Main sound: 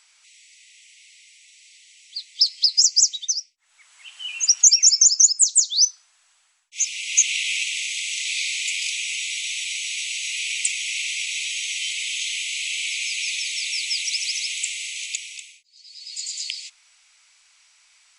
bird chirp